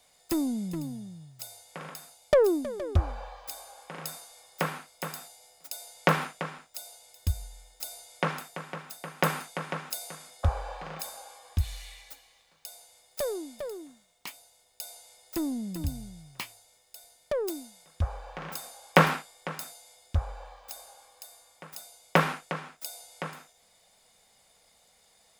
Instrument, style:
drum kit, jazz